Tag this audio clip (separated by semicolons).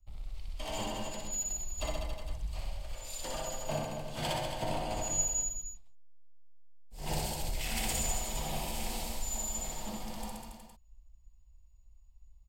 CZ; Czech; Pansk; Panska; wheelbarrow